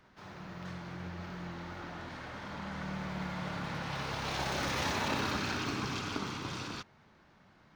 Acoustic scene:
residential area